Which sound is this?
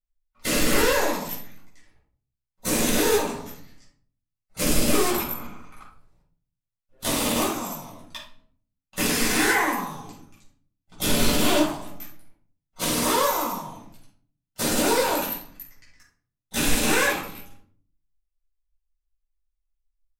Air PowerTool
Some air gun samples I've recorded in a body shop.
Recorded with a sennheiser me66 to a sounddevices 722